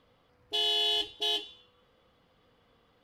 horn, hooter
horn, horns, noise, road